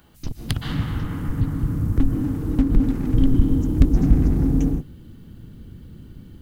This time when I cracked my wrists into my mic and distorted it, I *didn't* reverb it until it hit the ceiling, which meant that I got a really cool ambient sound that could be used in something like an abandoned area in Bioshock Infinite.